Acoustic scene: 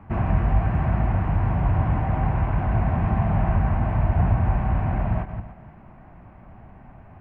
car